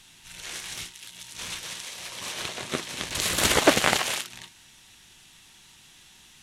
plastic!!!
Do you have a request?